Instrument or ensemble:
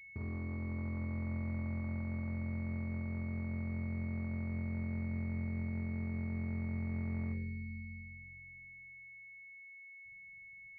contrabass